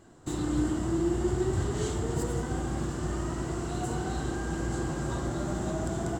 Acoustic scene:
subway